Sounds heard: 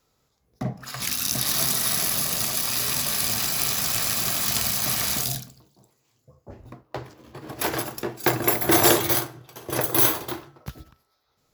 cutlery dishes, running water